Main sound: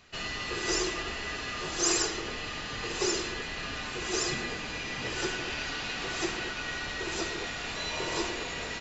slide rail